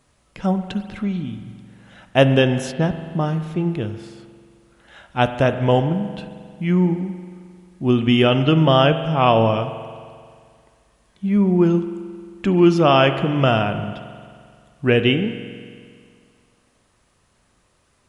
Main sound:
speech